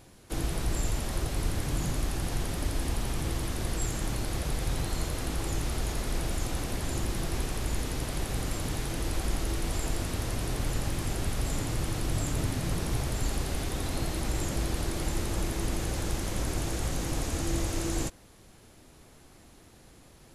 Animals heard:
unidentified bird